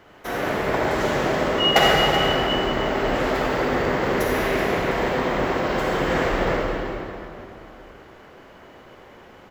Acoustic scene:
subway station